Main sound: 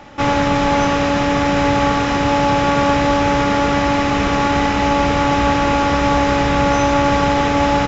fan